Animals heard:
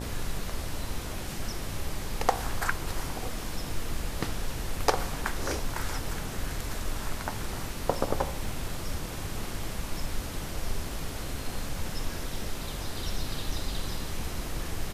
Ovenbird